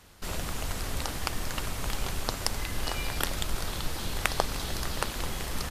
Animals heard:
Ovenbird, Wood Thrush